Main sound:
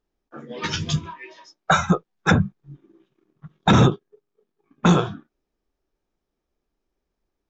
cough